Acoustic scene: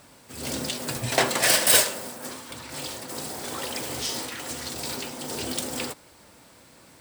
kitchen